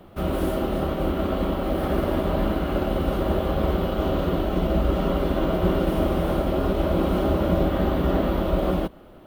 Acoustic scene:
elevator